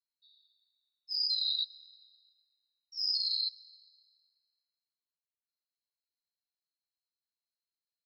Seagull/Eagle sound (3 pitches)
A sound of something like an hybrid of a seagull and an eagle for Thrive the game.
I made it in Fl Studio 10, scanning a triforce image in Harmor and playing with the knobs, I also used Vocodex and other Image-Line plugins.
Reverb and delay.